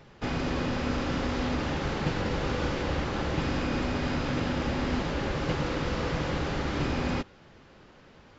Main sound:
slide rail